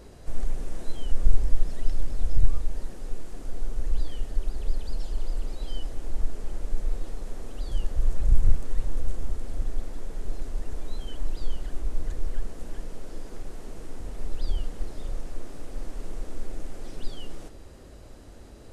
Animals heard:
Hawaii Amakihi